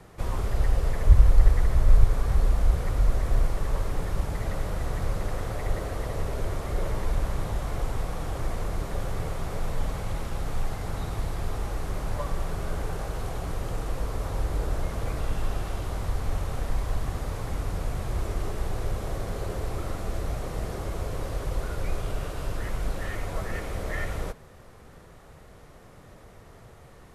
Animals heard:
American Crow, Canada Goose, Mallard, Red-winged Blackbird